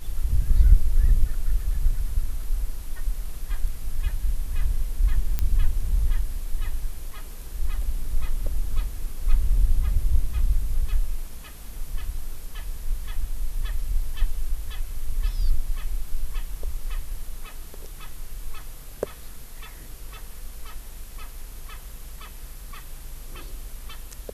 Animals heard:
Erckel's Francolin, Hawaii Amakihi